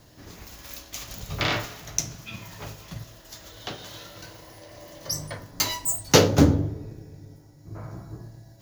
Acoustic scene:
elevator